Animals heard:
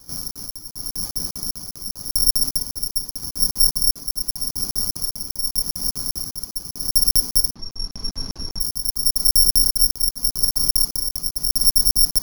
Hermit Thrush